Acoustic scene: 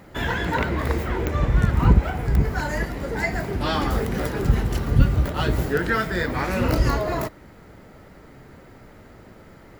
residential area